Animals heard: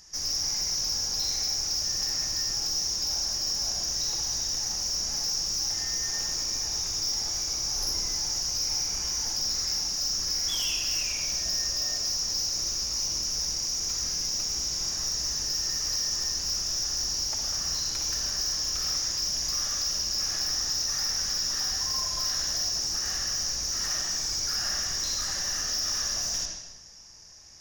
Black-faced Antthrush, Collared Trogon, Gray Antbird, Hauxwell's Thrush, Mealy Parrot, Ringed Antpipit, Screaming Piha, Straight-billed Woodcreeper, Thrush-like Wren